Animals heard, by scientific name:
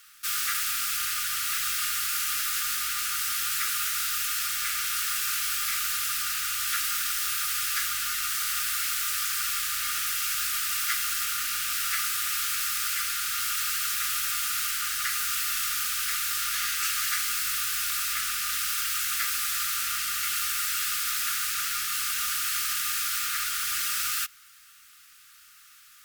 Rhacocleis lithoscirtetes